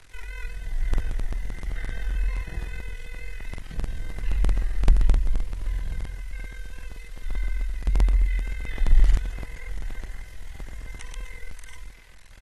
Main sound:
mosquito